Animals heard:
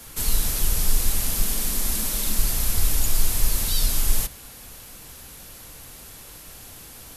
Eurasian Skylark, Hawaii Amakihi